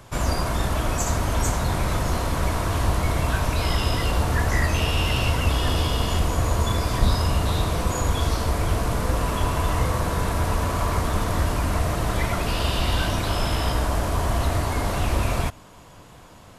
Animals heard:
European Starling, Red-winged Blackbird, Song Sparrow